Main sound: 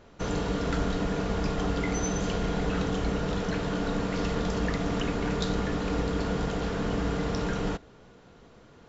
pump